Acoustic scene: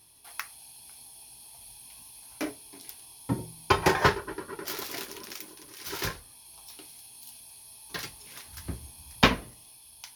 kitchen